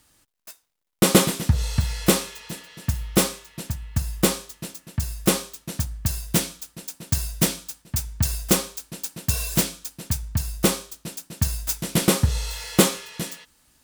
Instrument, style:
drum kit, funk